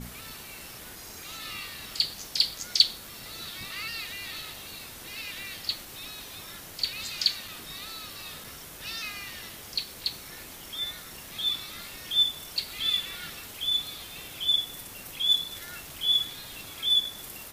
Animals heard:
Gray-backed Camaroptera, Hadada Ibis, White-browed Robin-Chat